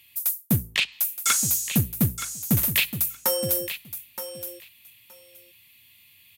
CWD F loop alone
cosmos, drums, electronic, idm, loop, percussion, science-fiction, sfx, space, techno